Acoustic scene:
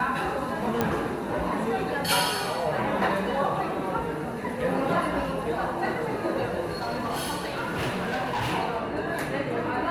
cafe